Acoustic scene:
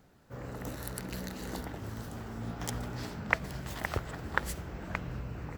street